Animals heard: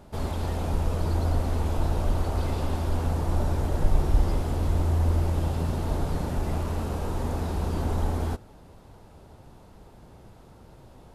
Red-winged Blackbird